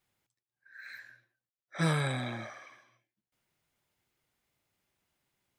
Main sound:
sigh